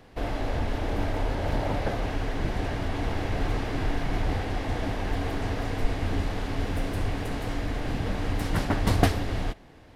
inside a train
train, passage, noise, atmosphere, background-sound, background, ambient, field-recording, ambience